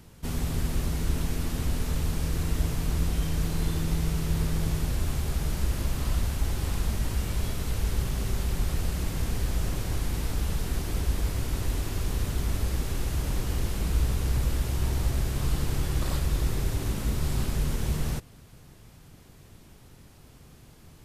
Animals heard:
Hermit Thrush